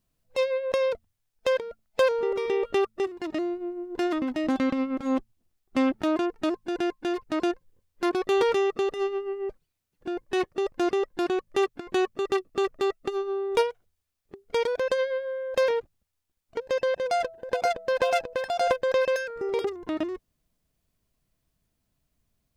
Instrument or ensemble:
acoustic guitar